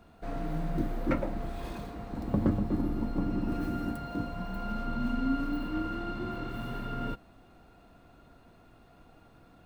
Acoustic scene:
subway